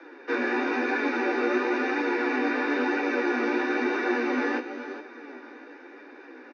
Created using spectral freezing max patch. Some may have pops and clicks or audible looping but shouldn't be hard to fix.
Atmospheric, Freeze, Sound-Effect, Everlasting, Still, Soundscape, Background, Perpetual